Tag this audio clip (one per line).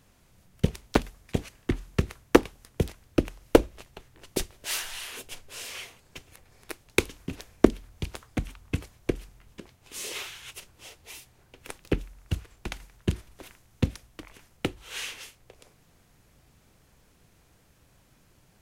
dancing
percussive
hard-surface
bare-feet
Feet